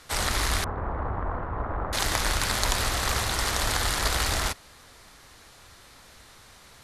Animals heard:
Brown Creeper